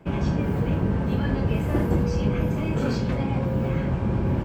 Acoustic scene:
subway